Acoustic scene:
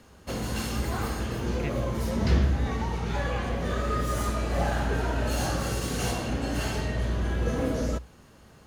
crowded indoor